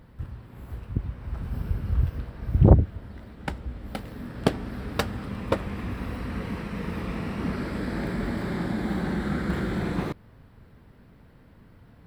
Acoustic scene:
residential area